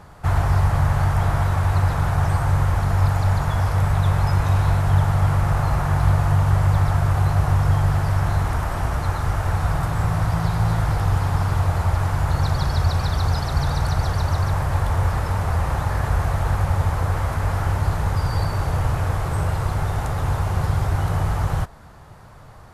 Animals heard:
Song Sparrow, Swamp Sparrow, unidentified bird